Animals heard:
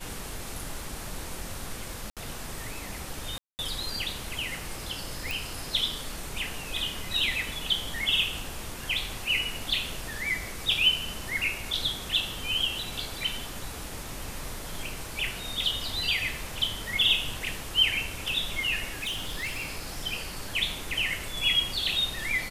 Black-headed Grosbeak, Hermit Thrush, Orange-crowned Warbler